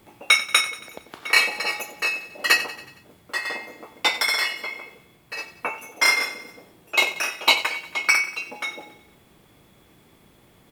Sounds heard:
chink and clink, glass